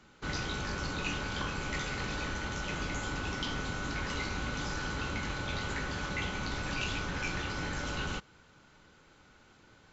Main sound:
pump